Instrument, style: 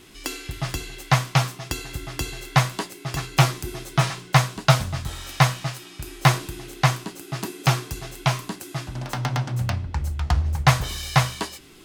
drum kit, latin